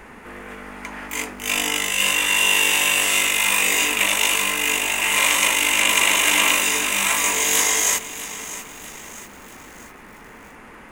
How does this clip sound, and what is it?
grinder on metal
the sound of a table grinder grinding a piece of steel
recorded with a zoom h6 stereo capsule
machinery, metal, industrial, mechanical, grind, noise, steel, grinding, OWI, sanding, workshop, grinder, factory, machine